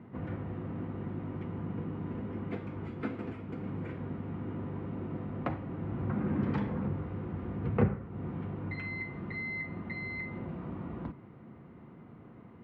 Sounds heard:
cutlery dishes, microwave, wardrobe drawer open close